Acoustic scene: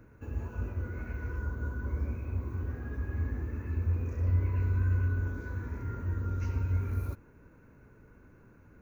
park